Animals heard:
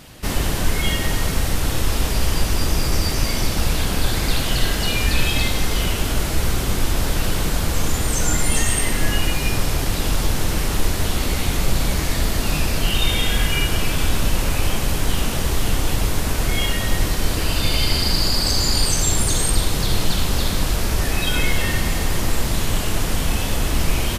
Blackburnian Warbler, Ovenbird, Pine Warbler, Scarlet Tanager, Wood Thrush, Yellow-rumped Warbler